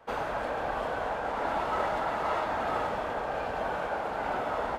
19.09.2015: around 19.00 p.m. Noise of passing by cargo-train. Recorded in Torzym (Poland).